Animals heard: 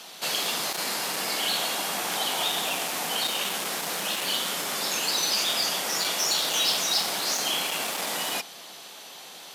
Chestnut-sided Warbler, Indigo Bunting, Pine Warbler, Red-eyed Vireo, Wood Thrush